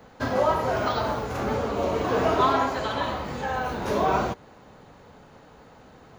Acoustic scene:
crowded indoor